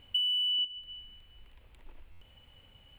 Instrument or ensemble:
accordion